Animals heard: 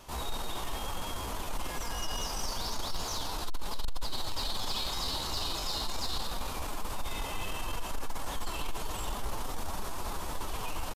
Black-capped Chickadee, Blackburnian Warbler, Chestnut-sided Warbler, Ovenbird, Red-eyed Vireo, Wood Thrush